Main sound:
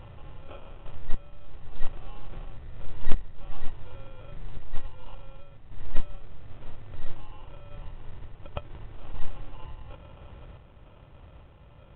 mosquito